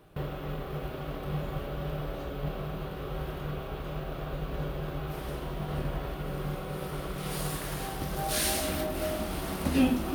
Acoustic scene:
elevator